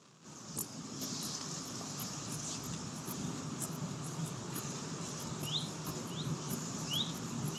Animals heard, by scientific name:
Pholidoptera griseoaptera